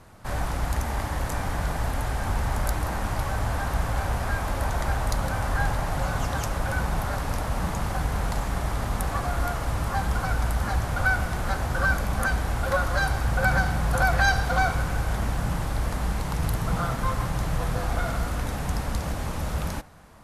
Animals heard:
American Robin, Canada Goose